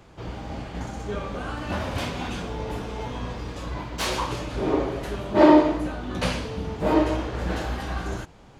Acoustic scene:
cafe